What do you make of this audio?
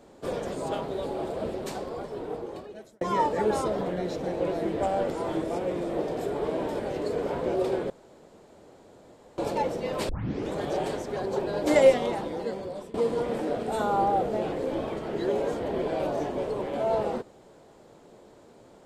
Floor trading1
Ambient sounds on the trading floor before the opening bell, walking on the trading floor, groups of people talking in the background, friendly chatter,
calls, crash, cry, derivatives, exchange, floor, floor-trader, floor-trading, futures, hedge, money, open, open-outcry, options, out, pit, Pit-trading, puts, stock-market, stocks, trader